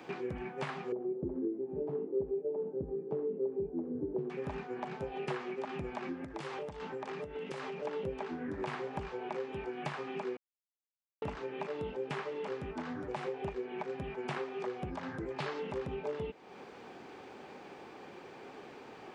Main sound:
singing